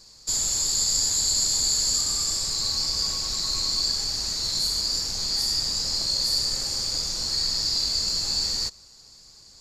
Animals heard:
Amazonian Pygmy-Owl, Little Tinamou